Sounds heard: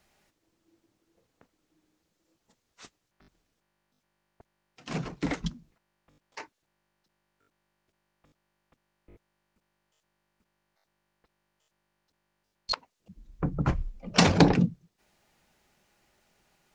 window open close